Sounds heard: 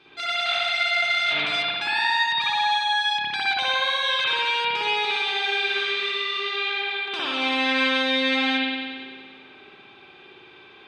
guitar, plucked string instrument, musical instrument, music